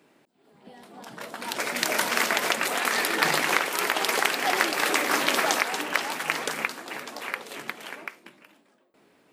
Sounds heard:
applause, human group actions